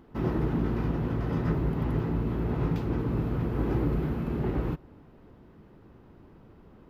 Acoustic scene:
subway